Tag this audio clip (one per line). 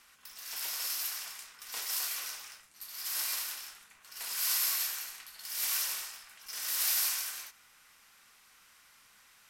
ambience
de
field-recording
homemade
lluvia
nature
palo
rain
rainstick